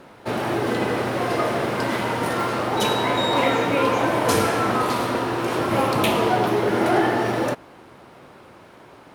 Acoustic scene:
subway station